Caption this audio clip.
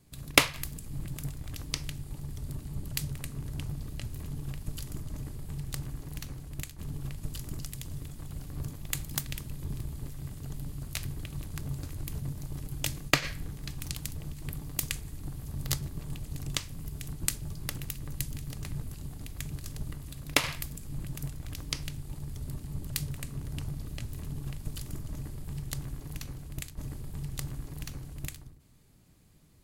crackling-fireplace-nature-sounds-8012
Fire, crackle, burning, soun, crackling